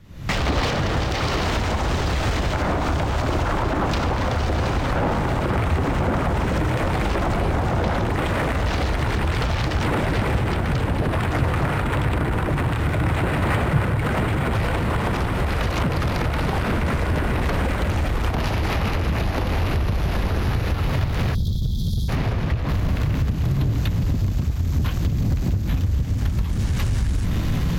Foley recording of a collapsing tower. This sound is a mix of: [plaster panels, falling gravel and bricks] for debris, [large sheets of aluminium / plastic], for heavy wind and sub bass. This sound has been used during a 97 meters high video projection on the surface of the Asinelli tower, in Bologna (Italy), October 10th 2009. The source sounds have been recorded in a large warehouse using AKG C-480 B + AKG CK 69-ULS capsules, Audio Technica AE3000 and AKG C-1000 microphones. Digital delay and reverberation was added. Recordings were made by Fabrizio Cabitza with the help of Salvatore Nobile. Mix and sound design by Pier Luigi Rocca. Hardware equipment: MacBook Pro and an RME Fireface 400 card. Software: Ableton Live.